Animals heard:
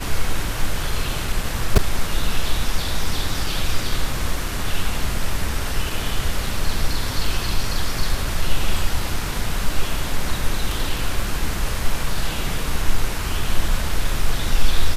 Ovenbird, Red-eyed Vireo